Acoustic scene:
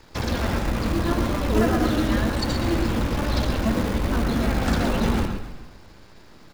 park